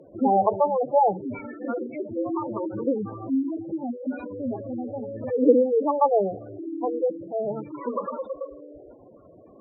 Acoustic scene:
crowded indoor